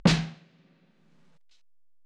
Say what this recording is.
Dolus Ludifico snare
drum, snare, sample, DolusLudifico